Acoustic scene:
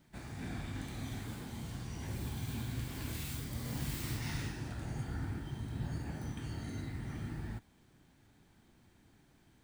street